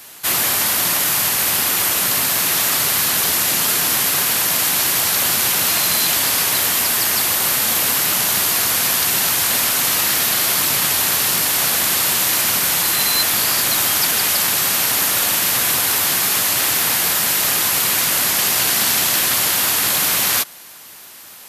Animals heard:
White-crowned Sparrow